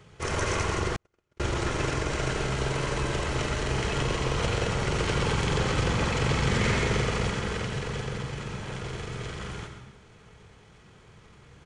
Noise made by a Sugar cane grinding machine...Recorded Using a Zoom h4n